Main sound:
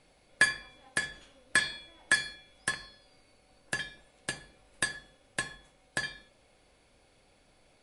hammer